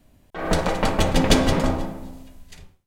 Glass Windows Knocking 2
In a basement I recorded noises made with a big glass plate. Rattling, shaking, scraping on the floor, etc. Recorded in stereo with Rode NT4 in Zoom H4 Handy Recorder.
plate, room, knocking, window, glass